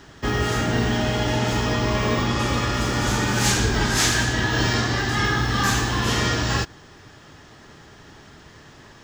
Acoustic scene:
cafe